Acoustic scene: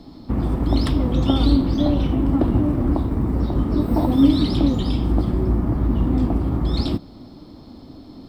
park